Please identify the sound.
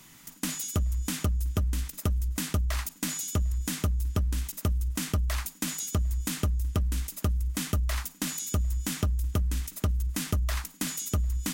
185 Drum n Bass
Layered Drumsounds and Tonal. Build with Polyplex (Reaktor) Shaped and Compressed
Created in Music Studio
Bass, Dnb, Drum, Drums, Loop, n